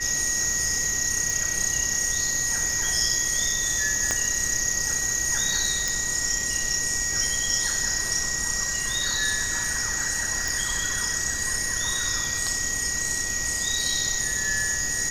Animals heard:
Barred Forest-Falcon, Buff-throated Woodcreeper, Cinereous Tinamou, Piratic Flycatcher, Thrush-like Wren, unidentified bird